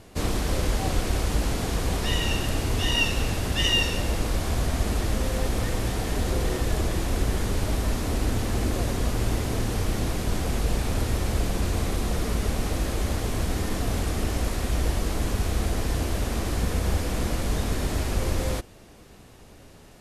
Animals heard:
Blue Jay